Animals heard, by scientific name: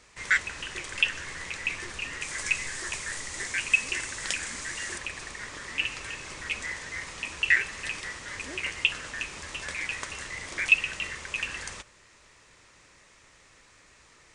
Boana bischoffi, Boana faber, Leptodactylus latrans, Sphaenorhynchus surdus